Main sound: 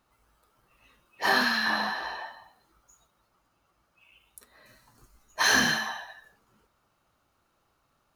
sigh